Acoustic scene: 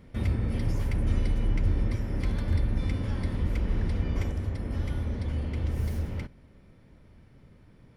car